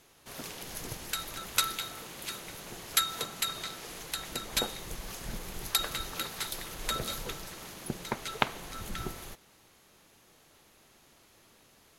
180219 Flag flapping in wind, noisy BAHAMAS
Flag on pole flapping in the wind. Bahamas. Rode NT2
flag, flapping, wind